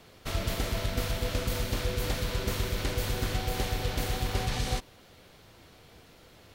Melodic Metal with Reverb Lead
Guitars bass drums
melodic, bass, drums